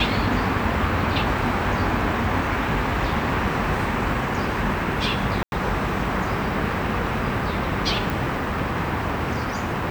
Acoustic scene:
park